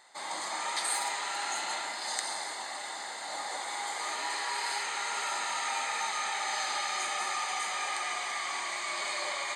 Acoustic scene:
subway